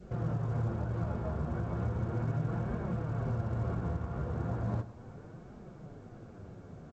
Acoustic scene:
subway